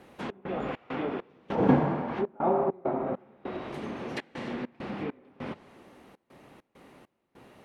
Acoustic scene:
subway station